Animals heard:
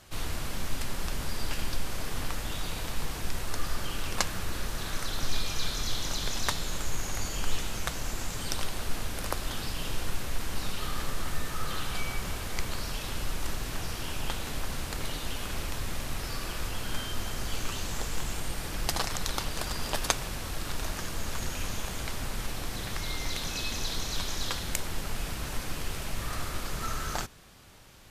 American Crow, Black-throated Green Warbler, Blackburnian Warbler, Hermit Thrush, Northern Parula, Ovenbird, Red-eyed Vireo